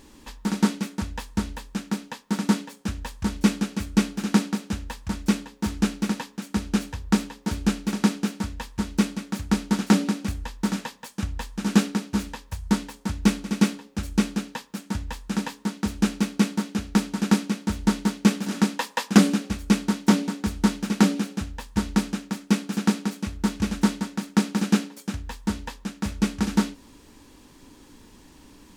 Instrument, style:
drum kit, latin